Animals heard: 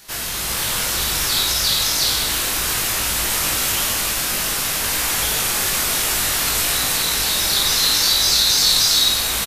Ovenbird